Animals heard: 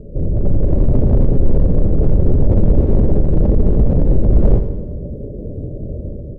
Eastern Wood pewee, Ovenbird, Red-eyed Vireo